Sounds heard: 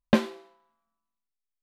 snare drum, drum, percussion, musical instrument, music